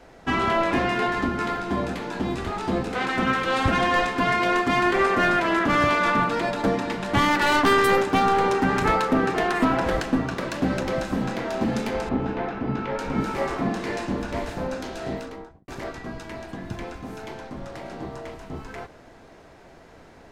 london-tunnel-by-festival-hall-south-bank
A short clip of three buskers playing a Christmas carol. Accordian, drum and, later, trumpet. In a tunnel under a bridge on the South Bank in London between Festival Hall and Tate Modern. Zoom H2, built in mikes.